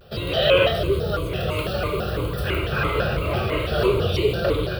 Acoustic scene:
restaurant